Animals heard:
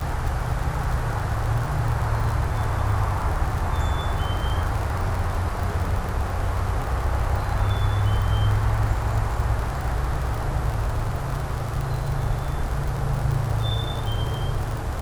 Black-capped Chickadee